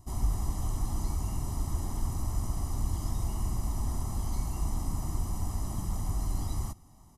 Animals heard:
American Goldfinch